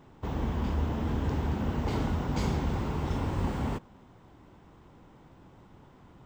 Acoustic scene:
residential area